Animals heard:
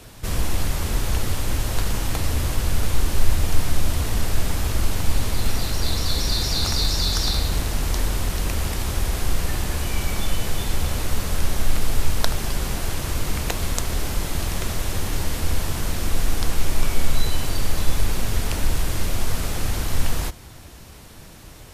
Hermit Thrush, Ovenbird